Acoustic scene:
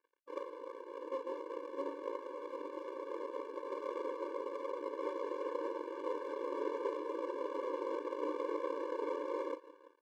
subway station